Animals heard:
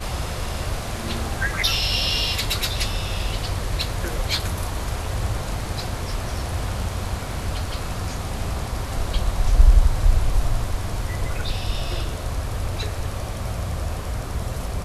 Red-winged Blackbird